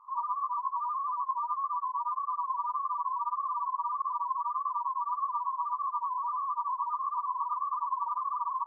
Here is another weird sound produced by my BeeFree software.